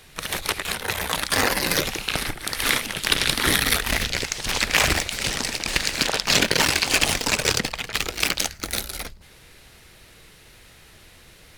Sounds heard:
tearing